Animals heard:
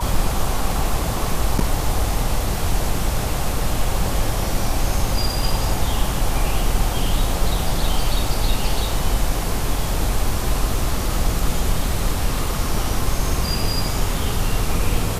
Black-throated Green Warbler, Ovenbird, Scarlet Tanager